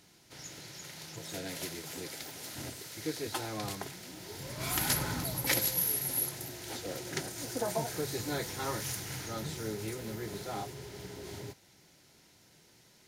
Daintree Electric Boat Tour Exerpt
This is a short excerpt from an 'Electric Boat' tour on the Daintree River north of Cairns Australia. The tour guide can be heard explaining some of the flora and fauna. This tour passes through some of the rainforest (that can be heard scraping on the hull), you may get lucky and see a crocodile, we did, great tour!
boat, speech, australian-accent, daintree-river, male, voice, tour, field-recording, binaural